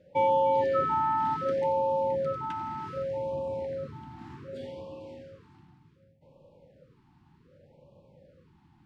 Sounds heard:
percussion, musical instrument, music